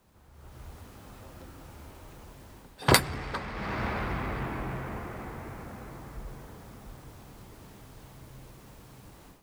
Old door lock in the Noirlac Abbey, Bruere Allichamps, France. Lots of natural reverb, echo, delay and acoustics.
Acoustics, Delay, Echo, France, Lock, Noirlac-Abbey, Reverb, Thalamus-Lab